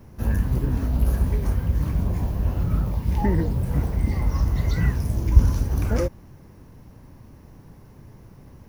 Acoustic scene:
park